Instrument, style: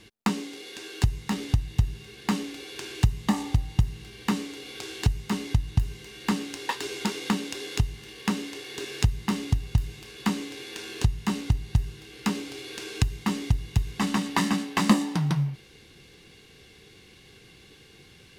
drum kit, rock